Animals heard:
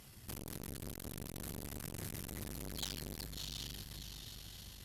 Erckel's Francolin, Hawaii Amakihi